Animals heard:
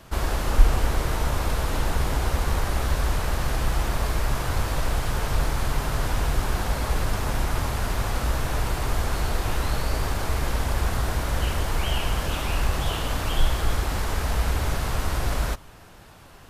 Eastern Wood pewee, Scarlet Tanager